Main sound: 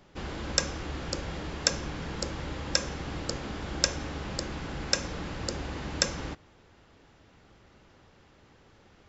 valve